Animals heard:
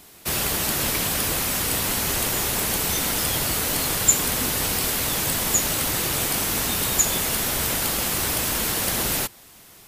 Mouse-colored Penduline-Tit